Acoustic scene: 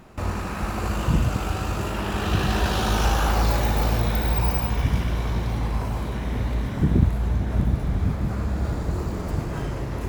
street